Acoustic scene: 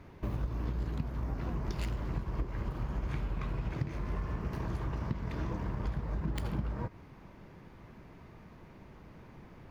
residential area